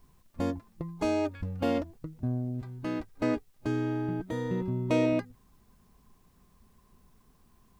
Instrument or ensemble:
acoustic guitar